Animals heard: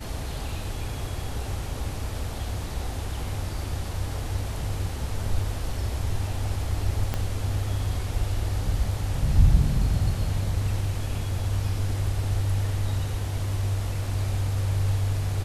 Song Sparrow